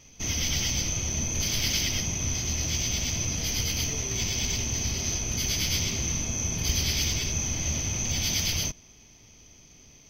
Nightime Noises - Outside
Sounds of insects and crickets at night. Recorded after a rain. Distant sounds of music from restaurant patio and road noise.
Recorded with Zoom H2.
ambiance, crickets, field-recording, insects, nature, night, summer